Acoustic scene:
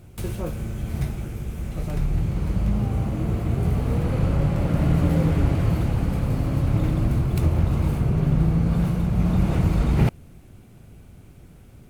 bus